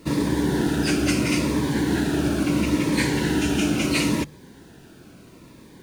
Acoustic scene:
park